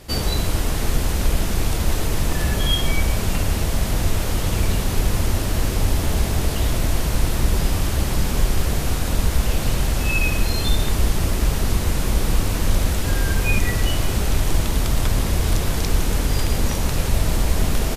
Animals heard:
Hermit Thrush